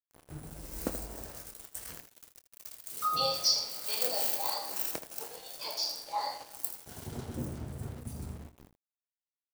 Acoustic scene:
elevator